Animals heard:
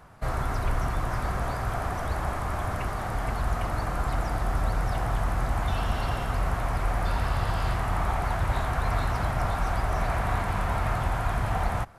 American Goldfinch, Red-winged Blackbird